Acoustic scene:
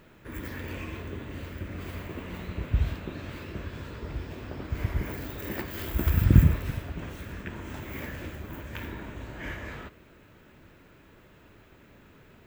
residential area